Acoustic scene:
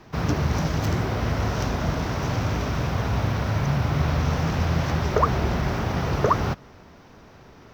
residential area